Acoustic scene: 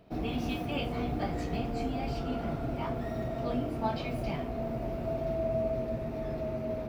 subway